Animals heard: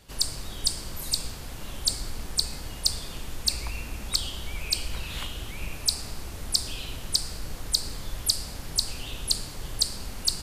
Eastern Chipmunk, Hermit Thrush, Scarlet Tanager